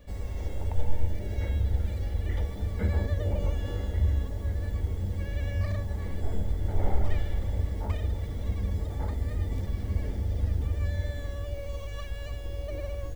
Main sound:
mosquito